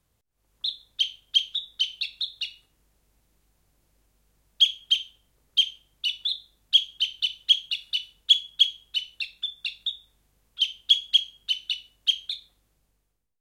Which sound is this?
Sound of sparrows with bird call (decoy). Sound recorded with a ZOOM H4N Pro.
Son de moineaux d’eau fait avec un appeau. Son enregistré avec un ZOOM H4N Pro.
birds, appeau, sparrow, decoy, cri, animals, bird, moineau, birdsong, animal, calling, bird-call, oiseau, nature, call